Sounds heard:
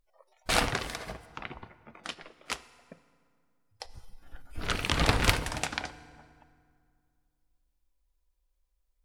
crumpling and crinkling